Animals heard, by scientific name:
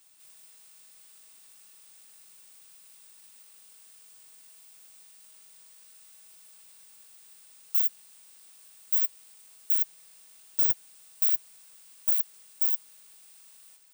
Poecilimon veluchianus